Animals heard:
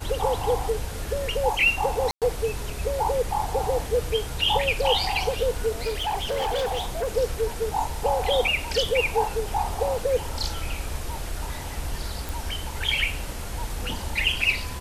Common Bulbul, Red-eyed Dove